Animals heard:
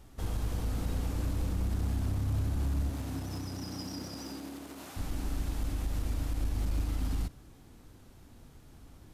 Yellow-rumped Warbler